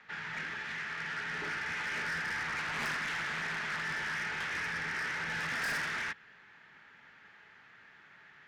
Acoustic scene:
restroom